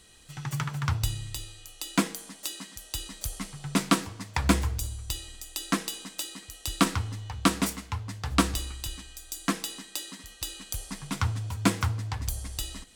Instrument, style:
drum kit, afrocuban